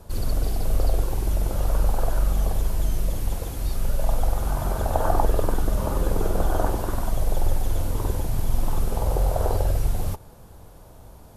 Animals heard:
Hawaii Amakihi, Warbling White-eye